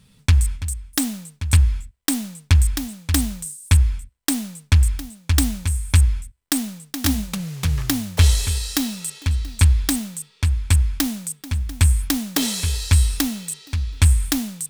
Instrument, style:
drum kit, jazz